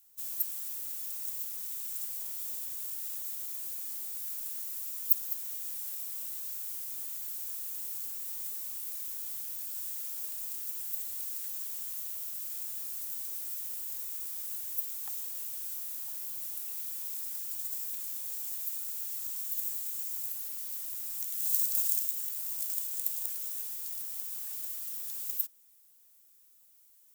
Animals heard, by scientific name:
Poecilimon affinis